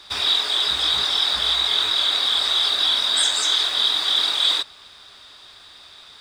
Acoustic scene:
park